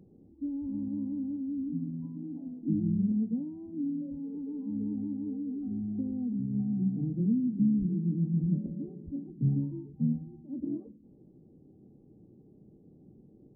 A muffled tv sound effect made for a show. I used Milton's sound Tapes volume 4,Milton memory and then ran it through Audacity.